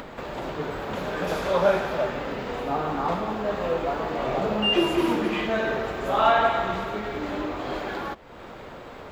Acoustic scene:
subway station